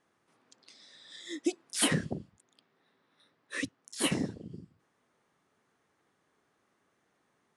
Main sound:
sneeze